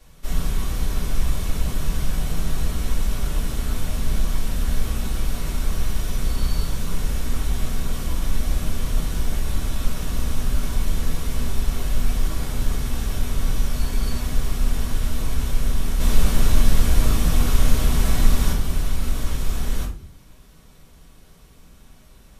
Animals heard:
Black-throated Green Warbler